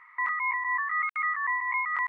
Sound generate with audacity.
- generate whistle dent de scie
- pitch -41
- repeat